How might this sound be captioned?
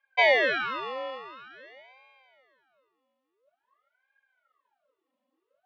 Simple Synth Jingle
A simple notification/jingle sound made with a synth plugin.
8-bit, arcade, chip, chippy, chiptune, jingle, retro, videogame